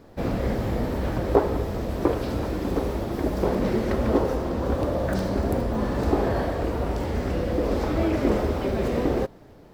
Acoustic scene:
subway station